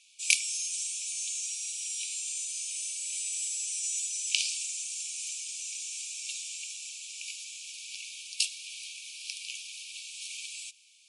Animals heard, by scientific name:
Neotibicen canicularis